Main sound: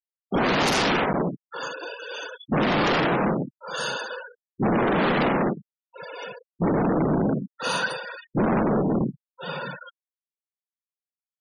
sigh